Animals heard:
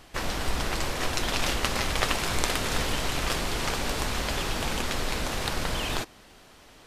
Red-eyed Vireo